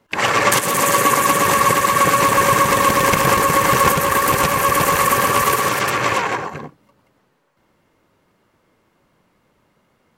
New pencil inserted, electric pencil sharpener sharpens for five seconds, pencil removed, motor dies.
sharpener, pencil